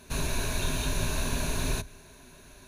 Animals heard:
Red Crossbill